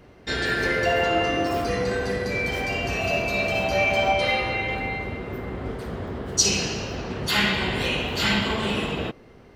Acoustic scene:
subway station